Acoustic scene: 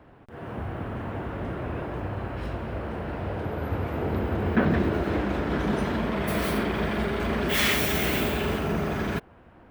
street